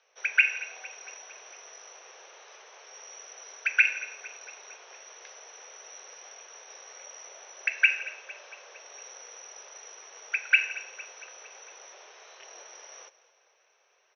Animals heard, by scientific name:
Leptodactylus podicipinus